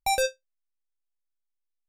Simple Chiptune Jingle 2
A simple notification/jingle sound made with a synth plugin.